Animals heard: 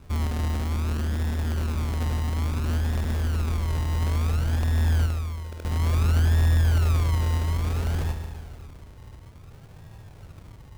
Gray Catbird